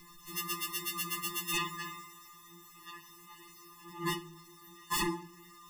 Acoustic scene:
kitchen